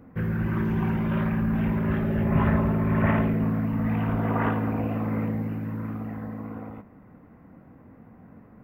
Mobile phone recording of a small propeller plane.